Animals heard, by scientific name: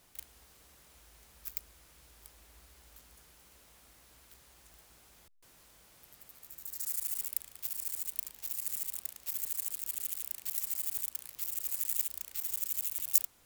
Stauroderus scalaris